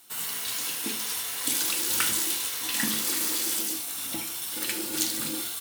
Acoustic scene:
restroom